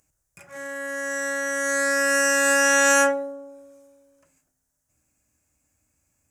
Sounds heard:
bowed string instrument, musical instrument, music